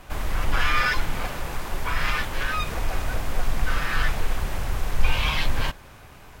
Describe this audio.
river birds 2
Sounds of various birds making all kinds of noise on the river. There is some wind noise in the file, but in parts you can hear the bird calls echoing off the river. You can also hear a fast-flowing river in the background. Recorded with a Marantz PMD-620 digital audio recorder and an Audio-technica PRO-24 mic. Amplification and compression added.